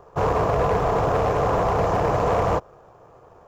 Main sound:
fan